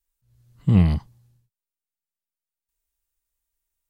AS060822 Envy Jealousy
voice of user AS060822